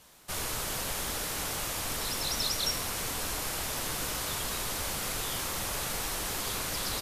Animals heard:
MacGillivray's Warbler